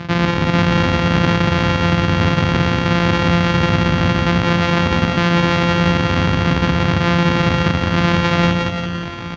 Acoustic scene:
bus